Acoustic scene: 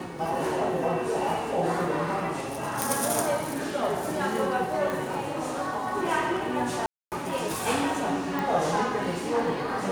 crowded indoor